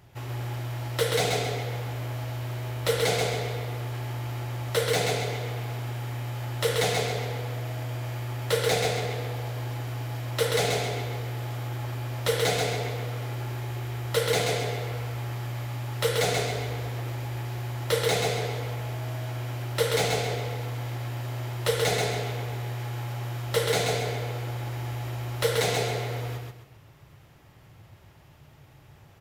Transfer Room Pump (Loud, Clicky, Reverb, Noisy, Heavy)
A short recording of a pump at a water treatment plant. Kind of a cool, loud, regular popping sound (albeit noisy). Recorded on an iphone mic with the Rode Reporter app. Recordings are close, medium, and far distance.
ambience, chunk, click, field-recording, hum, industrial, machine, machinery, mechanical, noise, pop, pump, reverb